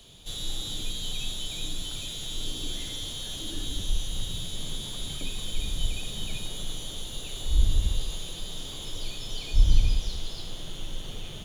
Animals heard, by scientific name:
Neocicada hieroglyphica